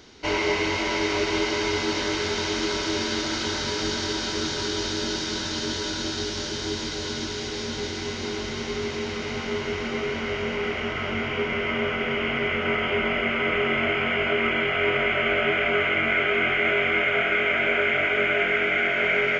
Low, metalic drone in F# made by time-stretching some voice sample ran through vocoder (using Paul's Extreme Sound Stretch). It has some digeridoo timbre, but just a little bit :) Enjoy.
ambient, drone, extreme, soundstretch, paulstretch, sound-design, digital, metal, vocoder, metalic, digeridoo